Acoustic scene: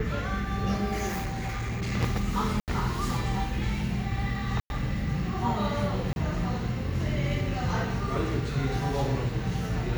cafe